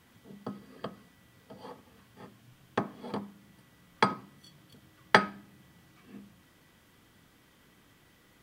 Beer Bottle, Handling
Handling sounds of a beer bottle
foley, hold, grab, beer, handling, glass, bottle